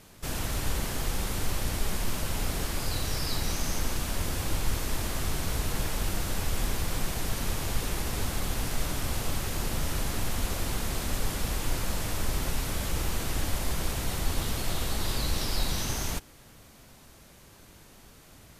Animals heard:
Black-throated Blue Warbler, Ovenbird